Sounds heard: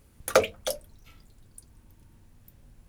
bathtub (filling or washing), water, splash and splatter, liquid, domestic sounds and home sounds